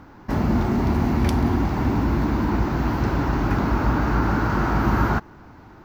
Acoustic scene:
street